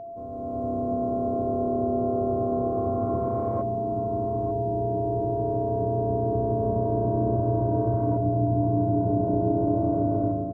music of the otherside
I wanted to test out my new electric piano. so i did a little melody, added some effects in audacity and bam! i created a very strange and eerie melody.
use it for for videos, games, i don't care. Just credit is all i ask.